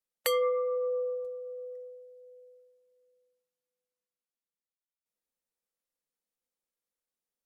Medium sized Pyrex bowl struck once with a fingernail. Recorded with a 5th-gen iPod touch. Edited with Audacity.